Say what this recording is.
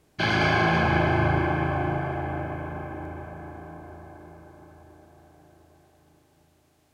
THE CLOUD in A
I wanted a sound similar to the famous "Cloud" sound in Star Trek: The Motion Picture, which was created using a very unusual instrument called a Blaster Beam. I created this version using harpsichord and clavichord samples with some distortion, chorus and reverb.